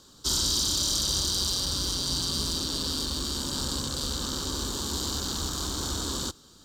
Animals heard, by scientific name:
Neotibicen lyricen